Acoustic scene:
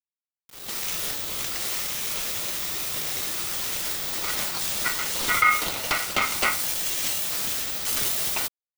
kitchen